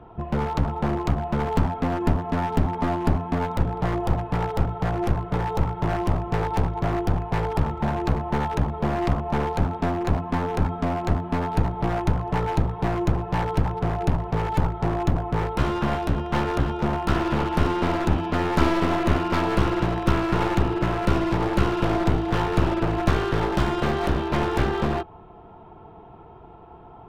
Electronic pop & Sweet guitar.
Synths:Ableton Live,Kontakt,Silenth1,S3 Vsti.
120, Electronic, Sweet, acoustic, chord, clean, electric, guitar, keys, loop, magic, music, natural-reverb, original, piano, pop, quantized, rhythm, sounds, string, sustain, synth